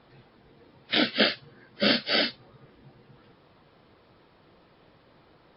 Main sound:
sniff